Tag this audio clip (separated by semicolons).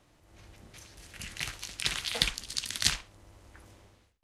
bones; breaking; cauliflower; foley; horror; pulse; vegetable